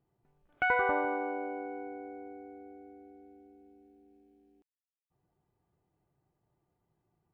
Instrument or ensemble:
electric guitar